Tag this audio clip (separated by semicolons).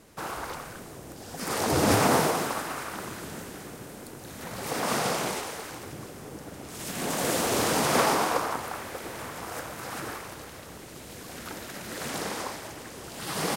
shore; coast; beach; stereo; wave; sea; bird; birdsong; field-recording; seaside; arctic-tern; birds; silence; waves; sand; ocean; nature; line-audio; wind; zoom; surf; ambience; shetland-islands; relax; water; wildlife; coastal